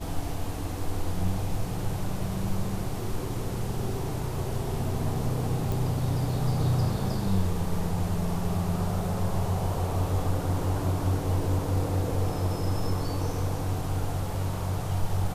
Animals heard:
Black-throated Green Warbler, Ovenbird, Scarlet Tanager